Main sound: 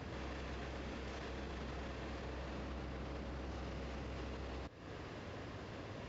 fan